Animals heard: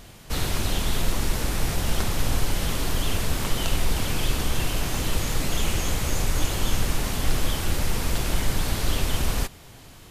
Black-and-white Warbler, Ovenbird, Red-eyed Vireo